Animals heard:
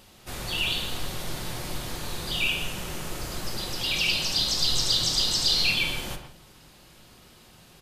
Ovenbird, Red-eyed Vireo